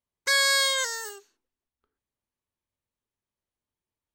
Party horn
The little horn that is used in new year party